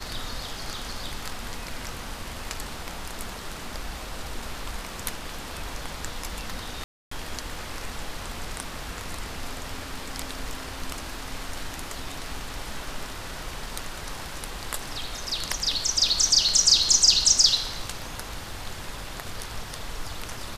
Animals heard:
Black-capped Chickadee, Ovenbird